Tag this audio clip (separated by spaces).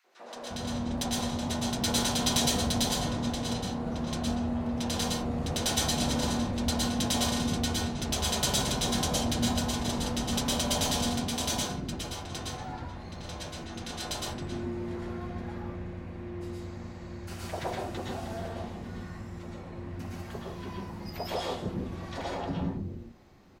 window urban bus city transantiago traffic glass rattle